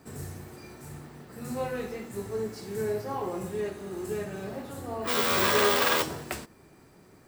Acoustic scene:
cafe